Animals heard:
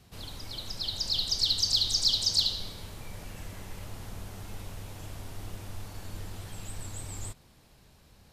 Black-and-white Warbler, Ovenbird